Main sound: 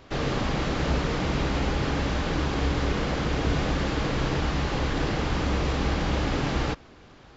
fan